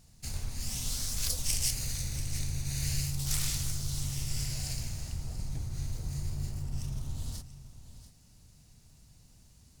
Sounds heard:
dog, domestic animals and pets, animal